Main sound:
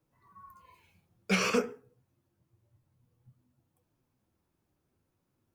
cough